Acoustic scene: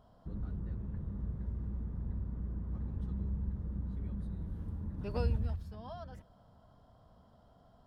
car